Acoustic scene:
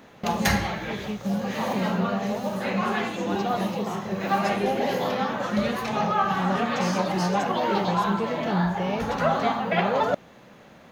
crowded indoor